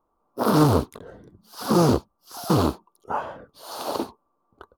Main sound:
sniff